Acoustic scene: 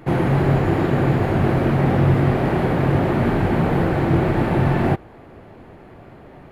elevator